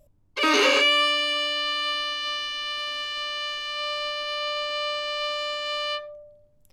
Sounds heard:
bowed string instrument, musical instrument, music